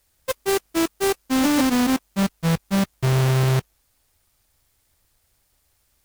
short bach melody
This is a small extract of a bach piece, cant remember what its called. It was created on a novation supernova II which is a analogue sound modelling digital synth. The patch is very simple, a distorted saw wave with a slightly delayed attack mixed with white noise.
mono, synth, Bach, sawtooth, short, wendy-carlos, supernova-II, monophonic, noise